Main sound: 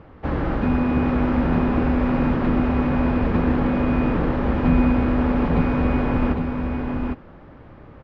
slide rail